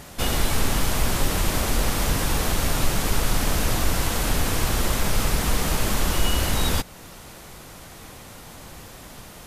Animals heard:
Hermit Thrush